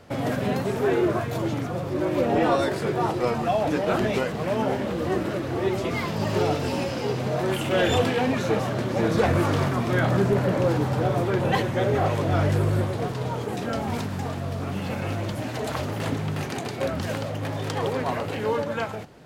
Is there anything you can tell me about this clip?
Souks Marrakesch 1
Atmosphere walking through she "Souks", the biggest market on the african kontinent.
Marokko, Marrakech, africa